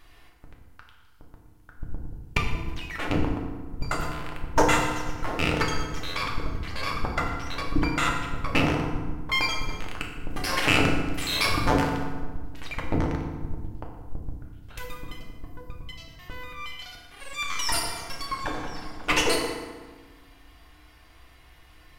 Modular synth - 1 April
diy, synthesizer, modular, analog